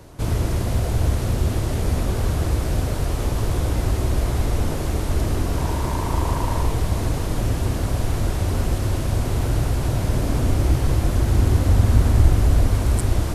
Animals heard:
unidentified bird